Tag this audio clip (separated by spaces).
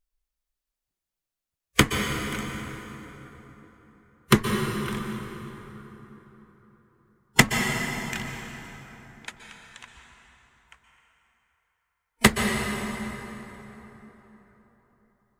bed bedroom clock close door drawer house household lamp noise ring slam tick window